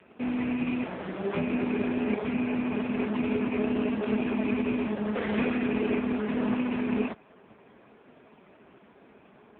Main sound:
slide rail